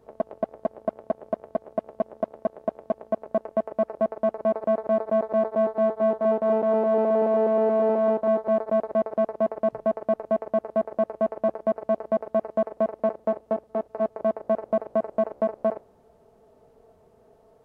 modular love 05
A rhythmic noise made from a sample and hold circuit modulating at audio frequencies. Somewhat alarm-like but weirder, particularly when it dies at the end. Created with a Nord Modular synthesizer.
digital, glitch, buzz